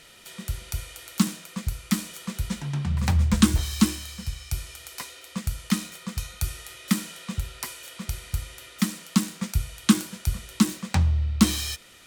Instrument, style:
drum kit, middleeastern